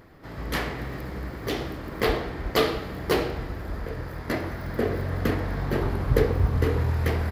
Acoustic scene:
residential area